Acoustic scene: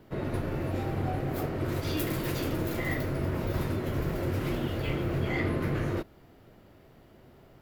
elevator